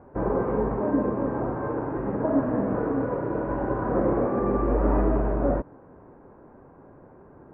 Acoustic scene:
crowded indoor